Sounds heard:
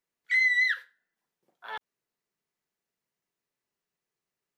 screaming, human voice